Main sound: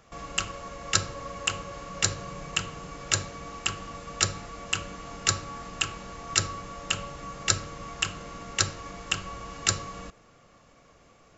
valve